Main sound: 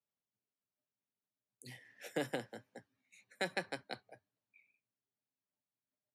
laughter